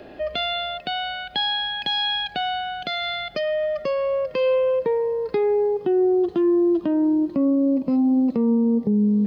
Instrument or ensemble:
electric guitar